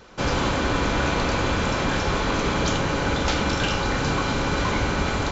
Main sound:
pump